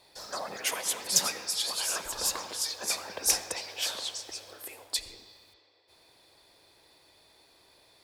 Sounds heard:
whispering, human voice